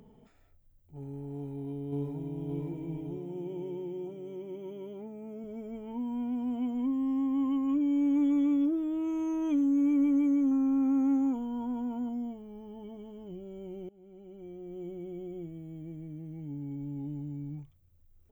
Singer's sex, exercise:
male, scales